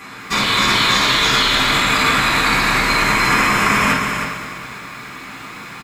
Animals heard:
Ovenbird, Winter Wren